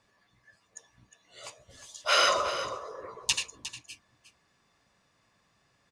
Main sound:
sigh